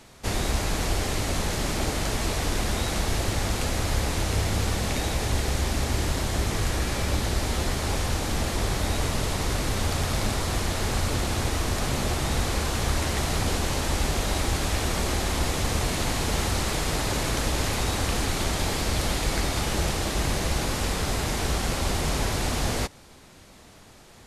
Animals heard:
Eastern Wood-Pewee